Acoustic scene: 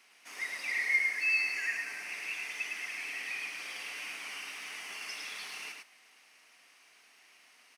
park